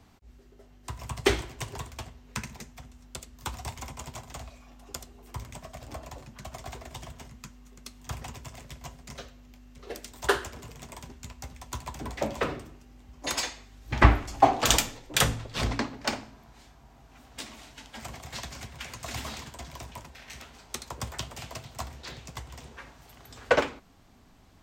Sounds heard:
keyboard typing, window open close